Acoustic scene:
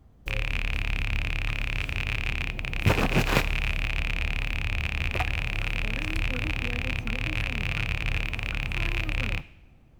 car